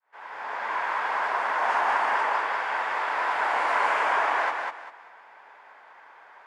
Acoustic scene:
street